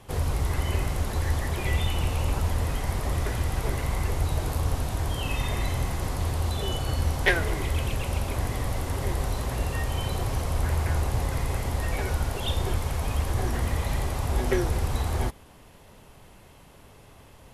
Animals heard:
American Robin, Wood Thrush